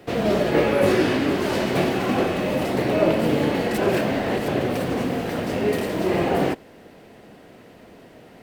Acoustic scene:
subway station